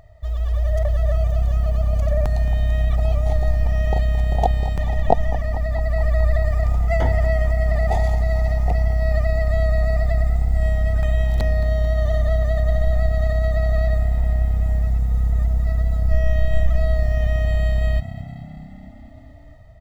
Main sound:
mosquito